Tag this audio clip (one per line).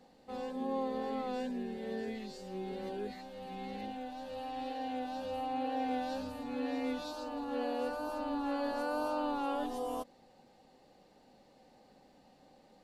creepy
Halloween
Horror
Monster
Original
Radio
scary
Scream
Spooky
Zombie